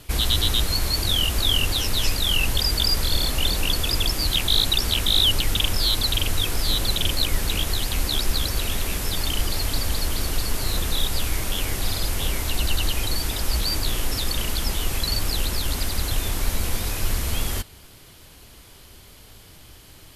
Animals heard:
Eurasian Skylark, Hawaii Amakihi